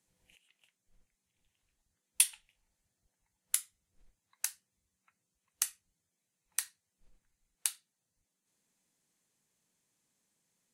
revolver clicks 02
Random clicks from a Colt Navy replica.
revolver, cock, colt, gun